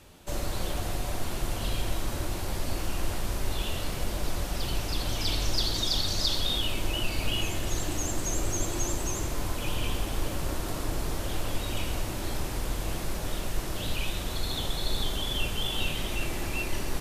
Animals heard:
Black-and-white Warbler, Ovenbird, Red-eyed Vireo, Veery